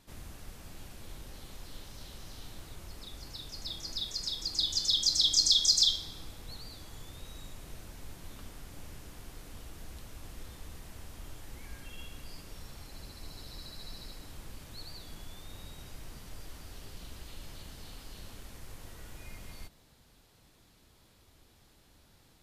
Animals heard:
Eastern Wood pewee, Ovenbird, Pine Warbler, Wood Thrush